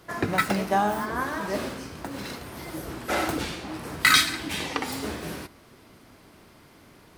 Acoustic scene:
restaurant